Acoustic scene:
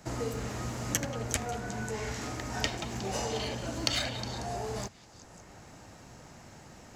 restaurant